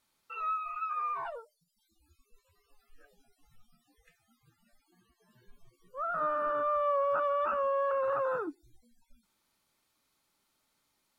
screaming into a pillow. I didn't want anyone to think I was actually in trouble XD